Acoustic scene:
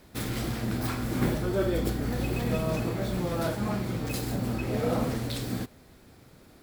crowded indoor